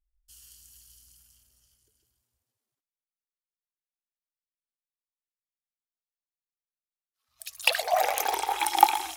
soda pour into plastic cups
cups, into, plastic, pour, soda